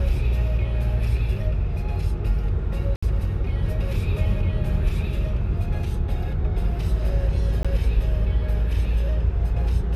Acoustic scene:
car